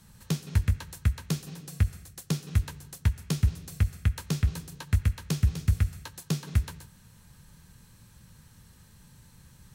A TR 707 drumloop with FX reverb, 80's like, 120 Bpm